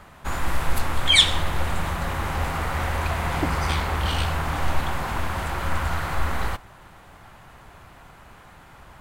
BGarden Aftern Jan 14
Recording of my garden midday. bird song, wind and some traffic noise.
This was recorded using a Tascam DR-40's internal microphones in A-B position.
outside, lawn, ambience, noise, traffic, ambient, birds, Back, garden, field-recording, nature